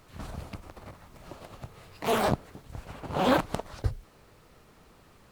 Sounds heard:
zipper (clothing), domestic sounds and home sounds